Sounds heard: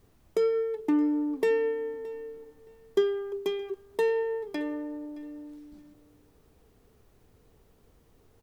plucked string instrument, musical instrument, music